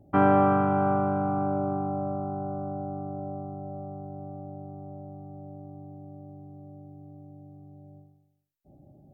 Clean G Chord
A guitar chord, probably a G.
Recorded for the purpose of testing out guitar DSP effects.
Recording details:
Gibson Les Paul Junior, P90 pickup, Mahogany neck, Ernie Ball Beefy Slinky 11-54, Dunlop 88mm.
Recorded through the instrument input of a Focusrite Saffire Pro 24.
Edited in Ableton Live, no processing other than gain and fade.